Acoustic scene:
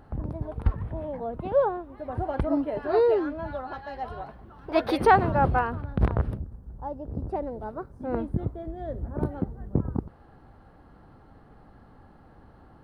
park